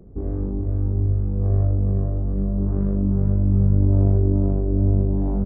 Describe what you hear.
Invalid Argument
Perfect background music for urbex, sci-fi, or horror films.
creepy, analog, synth, dark, atmospheric